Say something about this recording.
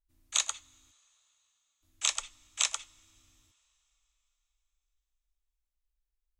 FX Camera Phone 01
A camera sound for a cellphone.
camera, fx, phone, picture, snap